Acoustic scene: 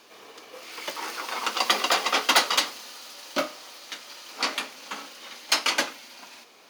kitchen